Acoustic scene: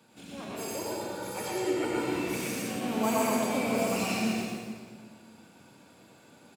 restaurant